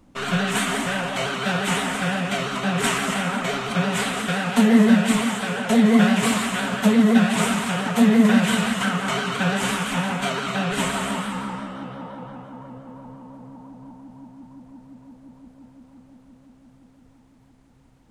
arpeggio by persian musical instrument cetar ....